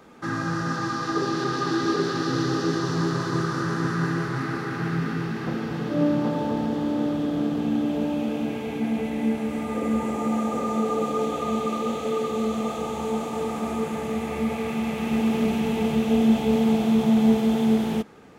meditation pad
a nice padsound with lots of relaxing ingridients.
pad, relaxation